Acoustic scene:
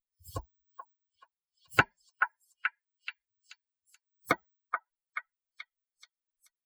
kitchen